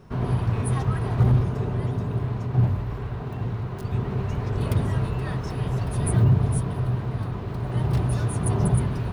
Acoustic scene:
car